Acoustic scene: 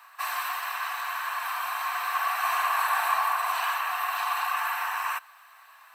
street